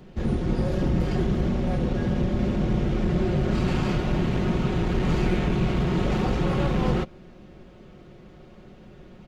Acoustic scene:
subway